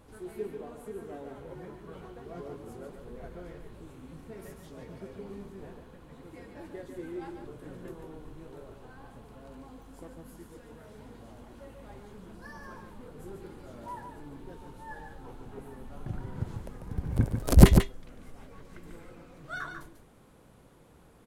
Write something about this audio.
in cafe ( Lisbon)